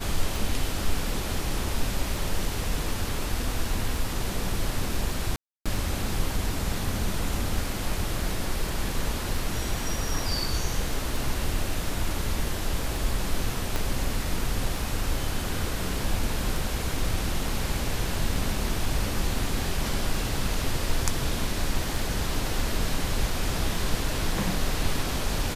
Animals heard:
Black-throated Green Warbler